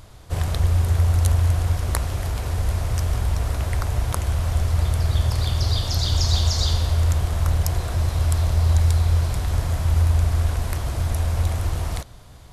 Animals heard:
Ovenbird